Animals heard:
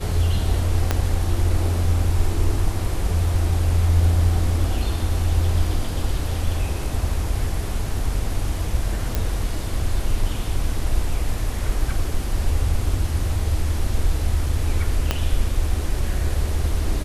Red-eyed Vireo